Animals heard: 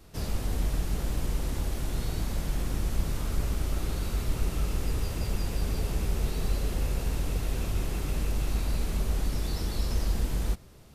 American Crow, Hermit Thrush, Magnolia Warbler, Northern Flicker, Yellow-rumped Warbler